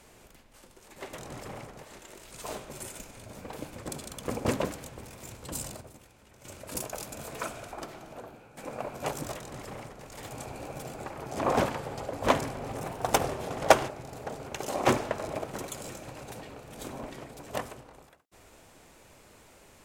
trolley beeing pushed and shoved at different speeds to get some more different sounds to be used for storms or torn down areas.
loose-parts, OWI, shaking-skrews, trolley